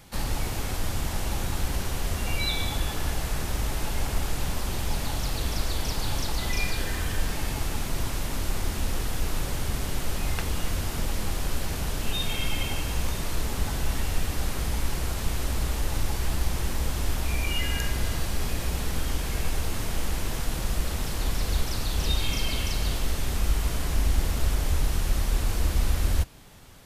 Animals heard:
Ovenbird, Wood Thrush